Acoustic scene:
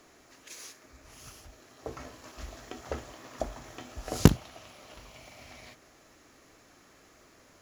kitchen